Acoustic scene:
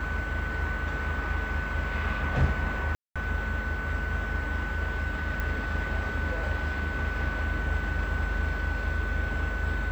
residential area